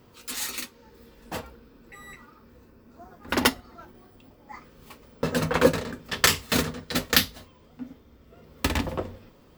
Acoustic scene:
kitchen